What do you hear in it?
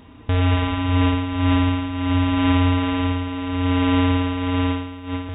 VALENTIN Alexis 2015 2016 cyber-mosquito
A 300 Hz frequency sound has been generated at the beginning. As a weird sound, it could be used in a fantasy project as a video game or a sci-fi film.
mosquito, wings, droid, metallic, virtual, flying, revolving, cyber, insect, bug